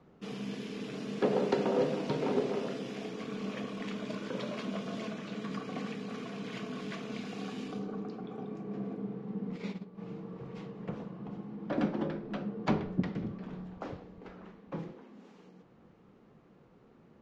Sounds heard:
door open close, footsteps, running water